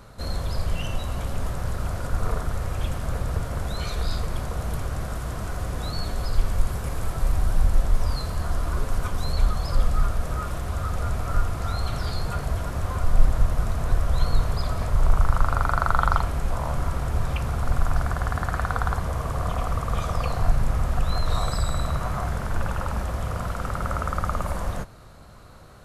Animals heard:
Canada Goose, Common Grackle, Eastern Phoebe, unidentified bird